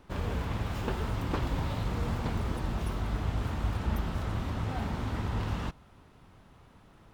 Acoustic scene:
residential area